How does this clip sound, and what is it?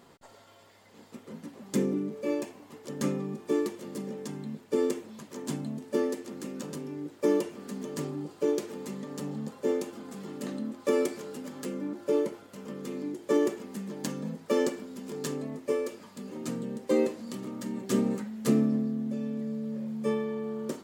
My aCoustic funk
Uneek guitar experiments created by Andrew thackray
Guitar, strings